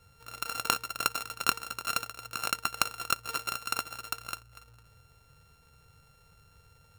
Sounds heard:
liquid